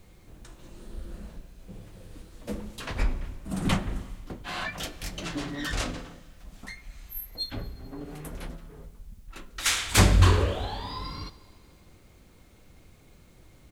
elevetar, lift, stop